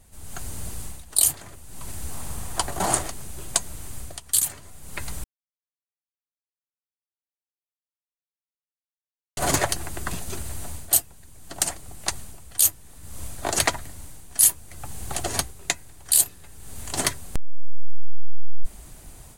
The small dial to adjust gauge backlight brightness on a Mercedes-Benz 190E, shot from the passenger seat with a Rode NT1a. This dial uses a spring-resistor, so what you hear is a needle sliding against an internal spring.
mercedes, rode, field-recording, car, interior, tta, benz, zoom, switch